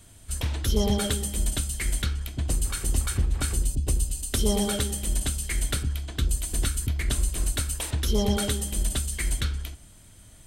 ELECTRO LOOP
electro synth loop
electro, house, loop, synth, techno